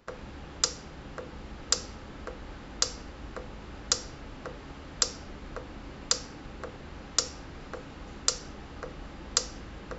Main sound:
valve